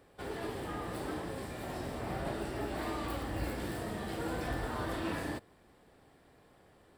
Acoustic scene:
crowded indoor